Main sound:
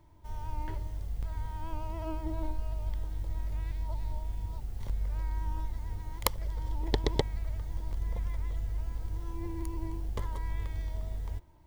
mosquito